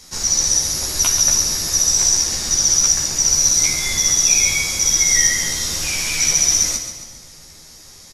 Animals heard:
Amazonian Grosbeak, Cinnamon-throated Woodcreeper, Fasciated Antshrike, Hauxwell's Thrush